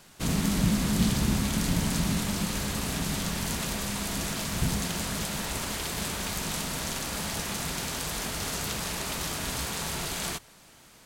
Field recording of heavy, fat rain with not much wind. Three or more really loud distant lightning strikes and rolling thunder. Southeast Louisiana.